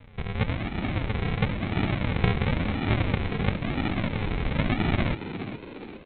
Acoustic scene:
street